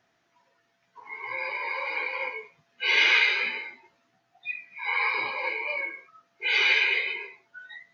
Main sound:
sigh